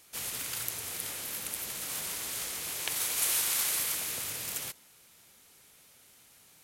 Grass Blowing in Wind
Grass blowing in the wind with a high-pass filter to get rid of some low wind rumble recorded with M/S mics on a Zoom H2N with a Rode windscreen.
windy, nature